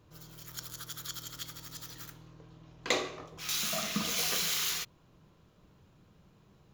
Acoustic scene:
restroom